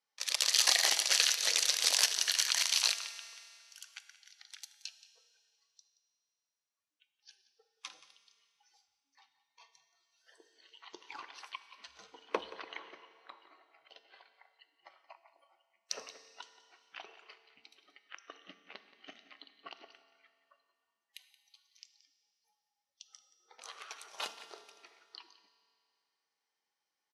Candy Bar Mastication
Candy unwrapped and eating with mouth closed and open
Wrapper, Masticate, MUS, SAC, swallow, GARCIA, Mastication, food, Candy, Chew, Chewing